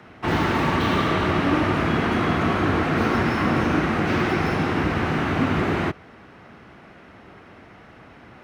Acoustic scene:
subway station